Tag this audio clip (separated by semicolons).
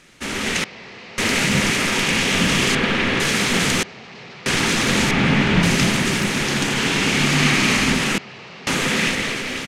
thunderstorm; engine; siren; old-style-english-fire-engine-siren